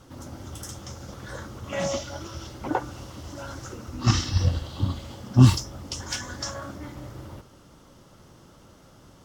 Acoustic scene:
bus